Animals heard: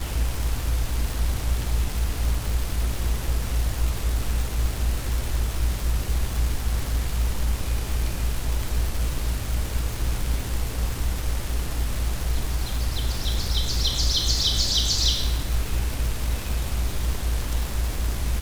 Ovenbird